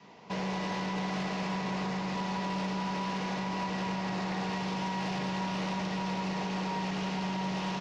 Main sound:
pump